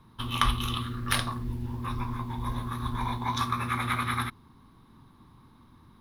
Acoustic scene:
restroom